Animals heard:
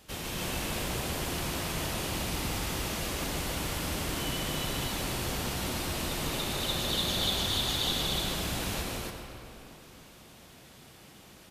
Eastern Wood pewee, Hermit Thrush, Ovenbird